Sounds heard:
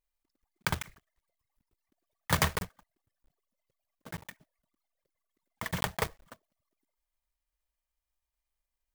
telephone, alarm